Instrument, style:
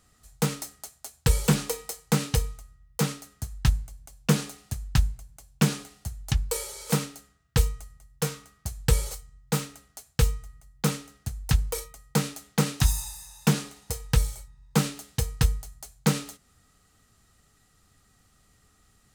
drum kit, rock